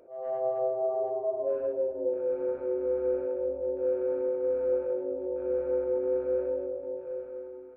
Dark Plasma
A sample of ceramic bowl played through Grain sample manipulator